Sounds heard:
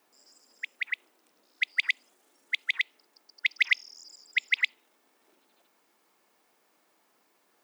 bird, wild animals, animal